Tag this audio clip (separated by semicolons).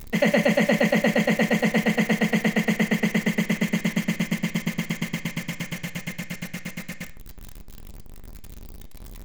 creepy; giggle; glitch; horror; laugh